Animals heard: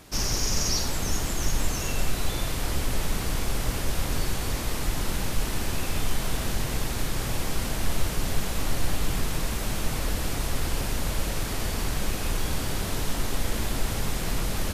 Black-and-white Warbler, Black-throated Green Warbler, Hermit Thrush, Northern Parula